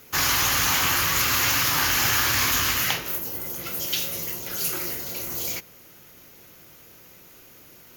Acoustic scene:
restroom